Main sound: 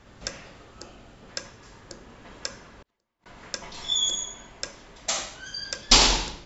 valve